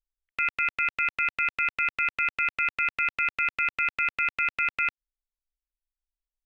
Off-hook tone
The sound the phones made in the USA when you left the phone off the hook for too long.
dial, dtmf, tone